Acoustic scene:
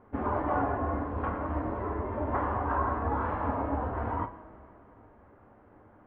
restaurant